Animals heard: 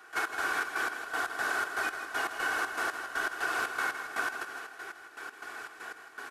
Iiwi